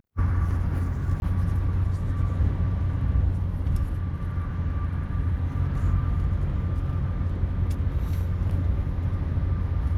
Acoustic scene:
car